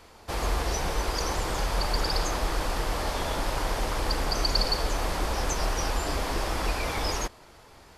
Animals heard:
Cabanis's Wren